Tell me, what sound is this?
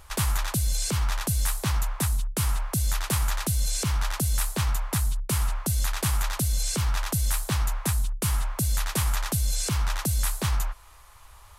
Drum loop 5
Tempo is 82(or 164). Used these in a personal project. Made with CausticOSX.